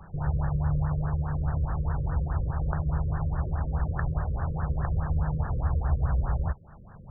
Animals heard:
Black-capped Chickadee